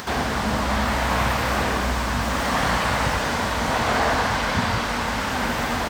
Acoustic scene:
street